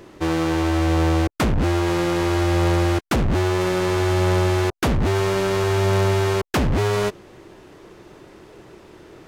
These are a series of Distorted kicks. Starting from C3 going up to A4 I hope you find these useful :D IF you make something out of these submit a link so I could hear it :D
Distort, Distorted, Distortion, Drum, Hardcore, Hardkick, Hardstyle, Jumpy, Kick, Tuned